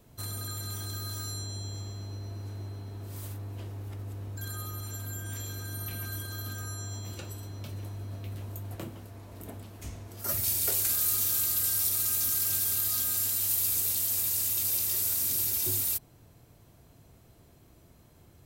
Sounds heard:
footsteps, microwave, phone ringing, running water